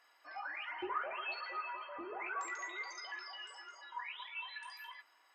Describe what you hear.
Spacial Sci-Fi effects with stereo reverb. Advanced computer controls trough the space.